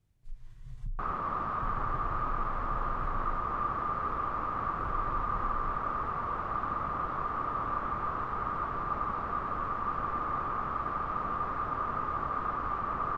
rustle.box-growl 10
recordings of various rustling sounds with a stereo Audio Technica 853A
bass, box, cardboard, deep, growl, low, rustle